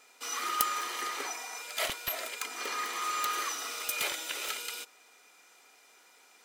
Teletypefax loop
Janky-sounding mechanical device that sounds like an ancient, analog fax machine. Speed it down by half and it is an elevator interior recording.